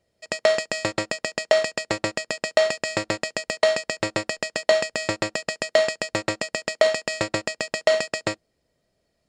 pss-130 rhythm 16beat
A loop of the 16-beat rhythm from a Yamaha PSS-130 toy keyboard. Recorded at default tempo with a CAD GXL1200 condenser mic.